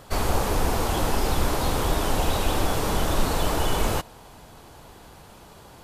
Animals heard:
Black-capped Chickadee, Black-throated Blue Warbler, Red-eyed Vireo, Veery